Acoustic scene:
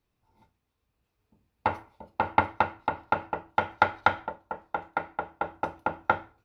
kitchen